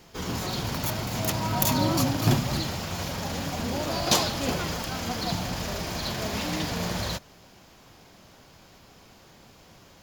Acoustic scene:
residential area